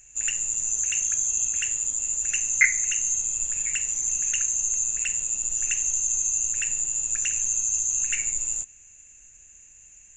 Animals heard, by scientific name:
Leptodactylus podicipinus, Pithecopus azureus